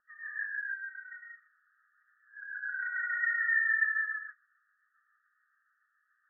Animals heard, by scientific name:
Phyllomedusa sauvagii